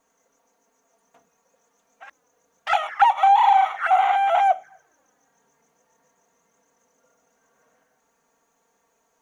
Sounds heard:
chicken and rooster, fowl, livestock and farm animals and working animals, animal